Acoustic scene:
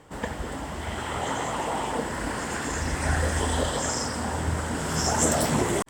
street